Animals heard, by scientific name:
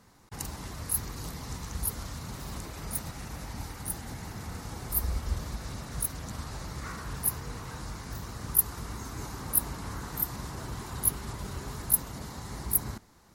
Pholidoptera griseoaptera